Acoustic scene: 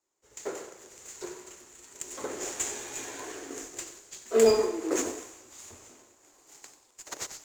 elevator